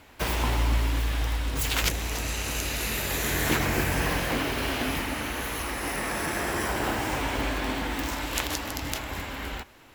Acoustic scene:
street